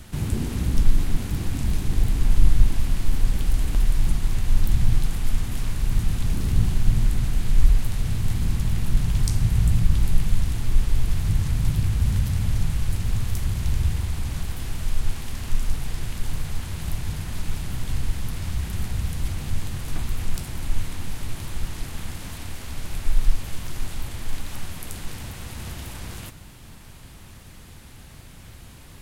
Rainy City
This is actually my favorite sound yet! There was a church clock going off at the time I was recording this, but, alas, I foolishly did not have my windscreen on, and I had to edit it out. Loopable.
city, field-recording, rain